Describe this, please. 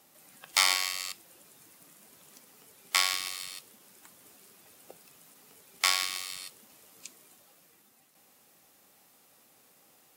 Put a boing in your film. Recorded with iphone 4s.